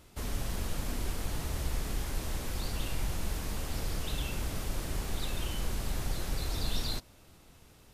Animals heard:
Ovenbird, Red-eyed Vireo